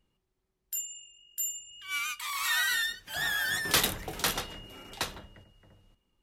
BAIXERAS Benjamin 2020 2021 BikeAccident
Using a bicycle horn and a compressed air inflator, I wanted to recreate the sound of two bicycles braking and crashing into each other. I used a synthetic sound to make the bikes collide with each other.
accident, bicycle, bike, braking, horn, rider, shock